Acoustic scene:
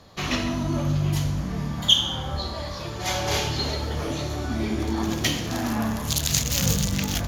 cafe